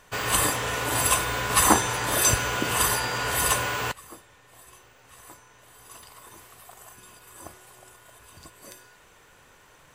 This is a recording of a Tibetian singing bowl being rubbed with a wooden rod until it starts ringing.